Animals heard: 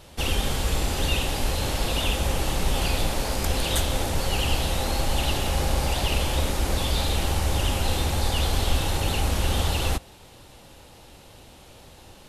Red-eyed Vireo